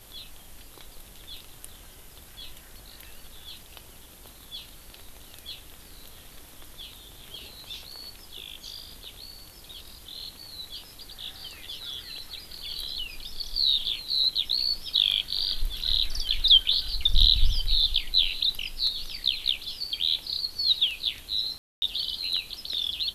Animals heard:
Eurasian Skylark